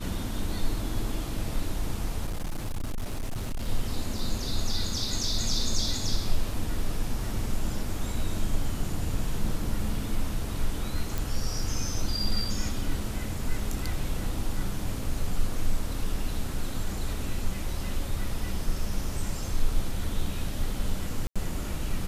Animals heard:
Black-capped Chickadee, Black-throated Green Warbler, Eastern Wood pewee, Northern Parula, Ovenbird, White-breasted Nuthatch